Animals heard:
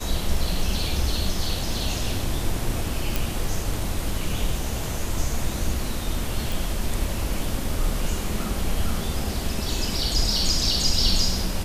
American Crow, Black-and-white Warbler, Eastern Wood pewee, Ovenbird, Red-eyed Vireo